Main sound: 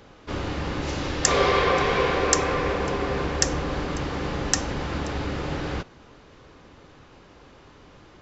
valve